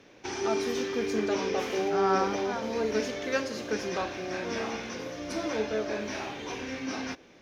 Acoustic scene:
restaurant